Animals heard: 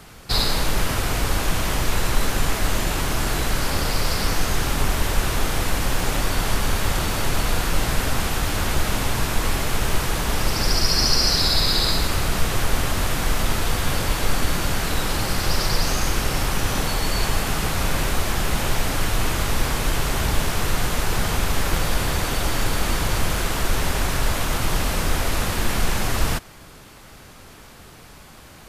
Black-throated Blue Warbler, Black-throated Green Warbler, Blackburnian Warbler, Dark-eyed Junco, Pine Warbler